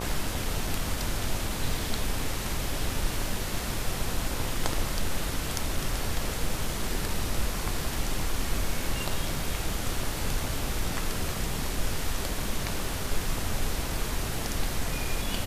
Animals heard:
Hermit Thrush